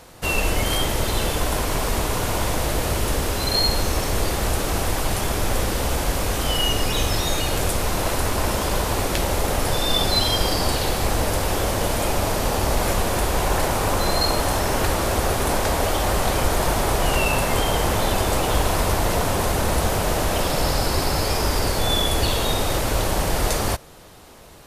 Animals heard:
Hermit Thrush, Hermit Warbler, Orange-crowned Warbler